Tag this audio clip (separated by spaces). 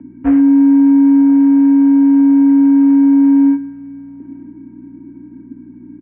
wind panpipes pipes